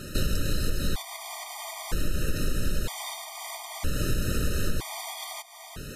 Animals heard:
Common Yellowthroat, Ovenbird